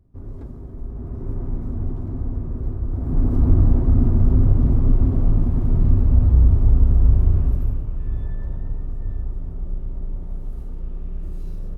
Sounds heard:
motor vehicle (road), vehicle